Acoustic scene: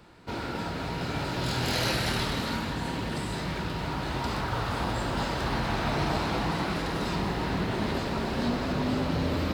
street